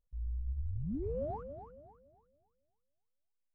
Space Flight Sound Effect
Synthesized space sound effect.